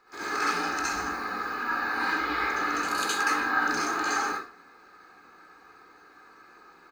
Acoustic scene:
cafe